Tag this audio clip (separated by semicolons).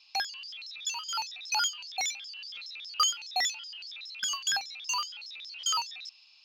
bleep; chaos; computer; dream; electronic; for-animation; game; loop; matrix; synthetic; virtual-reality; virus